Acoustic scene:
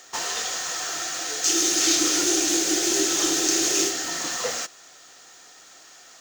restroom